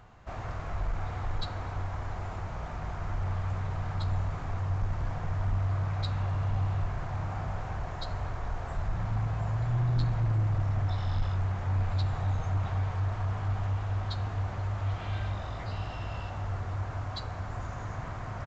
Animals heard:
Red-winged Blackbird, Tufted Titmouse